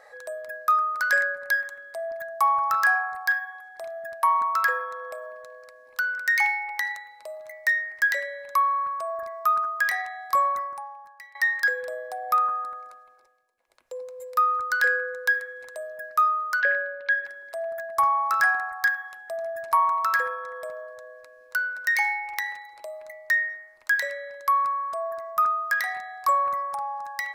Clockwork Musicbox "Mackie Messer"
This is the sound of a small hand cranked music box, that I took the liberty to record...
"Drei-Groschen-Oper"
Melody:
"Mackie Messer"